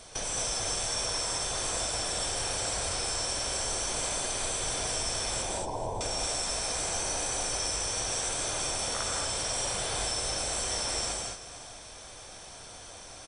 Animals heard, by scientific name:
Phyllomedusa distincta